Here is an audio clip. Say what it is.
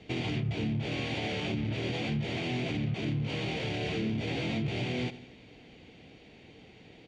REV LOOPS METAL GUITAR 9
rythum guitar loops heave groove loops